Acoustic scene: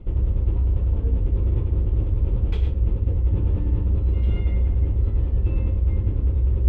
bus